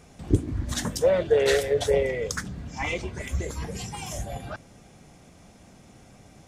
Registro de paisaje sonoro para el proyecto SIAS UAN en la ciudad de santiago de cali.
registro realizado como Toma No 04- voces 3 ve el de el de plazoleta san francisco.
Registro realizado por Juan Carlos Floyd Llanos con un Iphone 6 entre las 11:30 am y 12:00m el dia 21 de noviembre de 2.019